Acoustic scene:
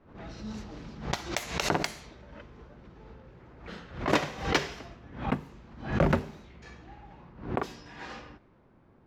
restaurant